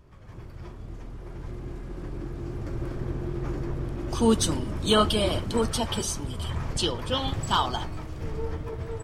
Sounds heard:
vehicle